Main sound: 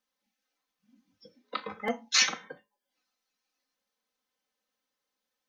sneeze